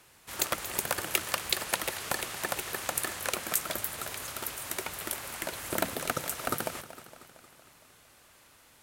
Rain dropping on various textures, recorded with a Zoom H5.
dropping, weather, drops, wet, texture, rain